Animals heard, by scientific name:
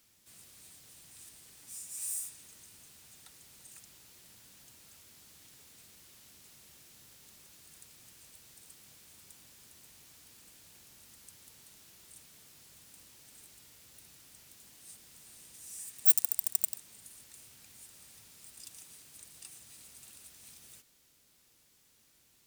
Odontura maroccana